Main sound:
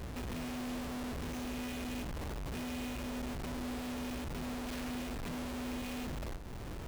slide rail